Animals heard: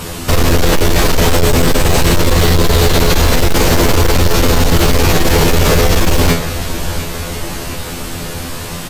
Golden-crowned Kinglet, Yellow-rumped Warbler